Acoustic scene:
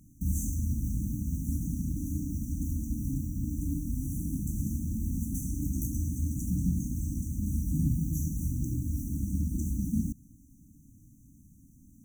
subway station